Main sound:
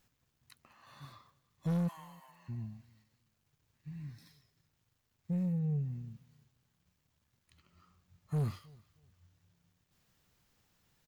sigh